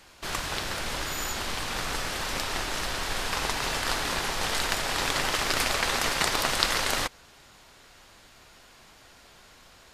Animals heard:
Cedar Waxwing